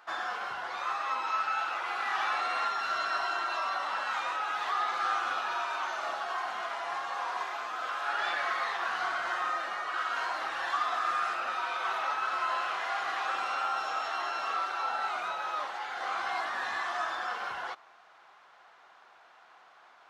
Here we find a crisp overlay of various screaming voices and background noise to make a great panicking crowd sound.
Crowd, Panic